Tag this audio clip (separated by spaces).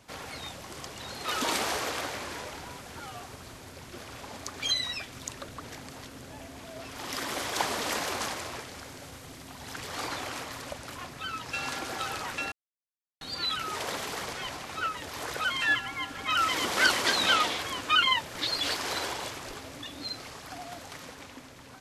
buoy horn ocean remix seagulls waves